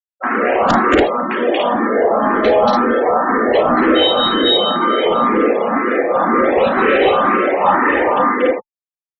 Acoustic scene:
subway station